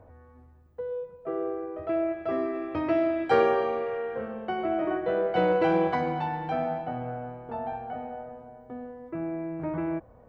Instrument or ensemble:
solo piano